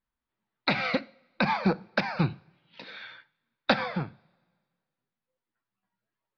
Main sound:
cough